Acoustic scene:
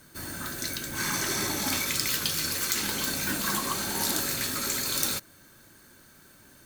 restroom